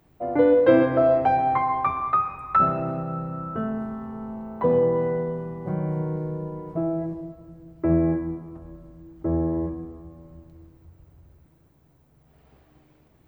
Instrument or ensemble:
solo piano